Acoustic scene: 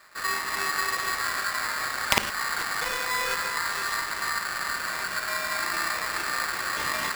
cafe